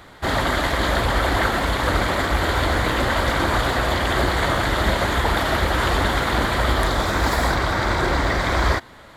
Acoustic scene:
park